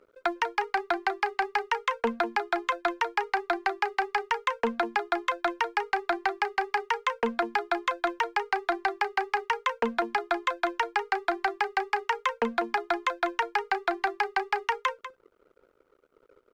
Trance Pluck 3 (Dry Signal) [185 BPM}
Another one made in Serum But It's kinda dry
Signal, Studios, Headphones, 6x6, DJ